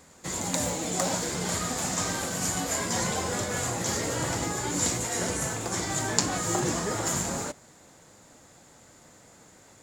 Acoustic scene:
crowded indoor